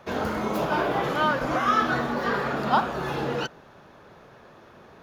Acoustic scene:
restaurant